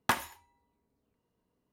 I hope they are helpful for you! There are many snares, a few kicks, and a transitional sound!